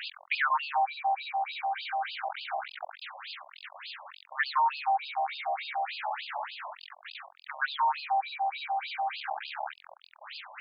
Mouth harp 2 - down
A mouth harp (often referred to as a "jew's harp") tuned to C#.
Recorded with a RØDE NT-2A.
foley, formant, formants, harp, instrument, jewsharp, mouth, Mouthharp, traditional, tune